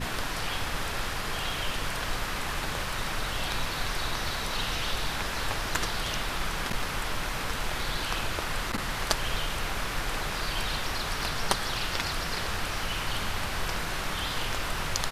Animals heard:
Ovenbird, Red-eyed Vireo